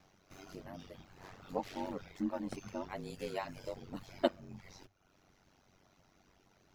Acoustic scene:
restaurant